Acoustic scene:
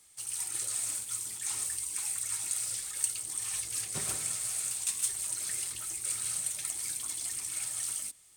kitchen